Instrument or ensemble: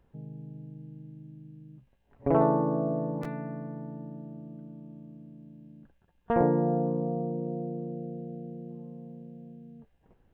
electric guitar